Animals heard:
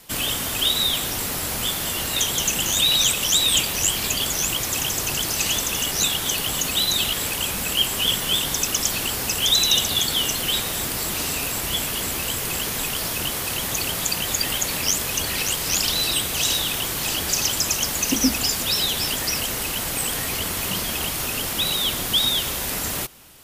Red-backed Scrub-Robin, Red-fronted Prinia